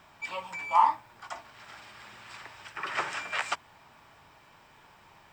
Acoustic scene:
elevator